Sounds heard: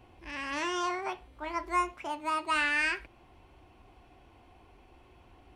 speech, human voice